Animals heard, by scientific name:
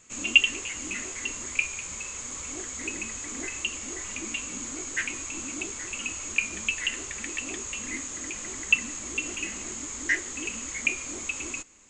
Boana bischoffi, Leptodactylus latrans, Sphaenorhynchus surdus